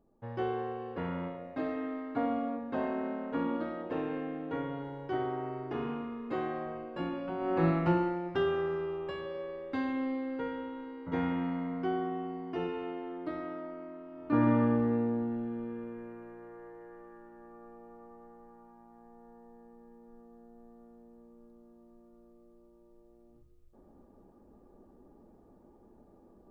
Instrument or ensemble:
solo piano